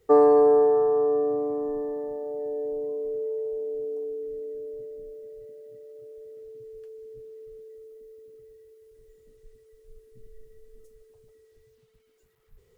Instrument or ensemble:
strumstick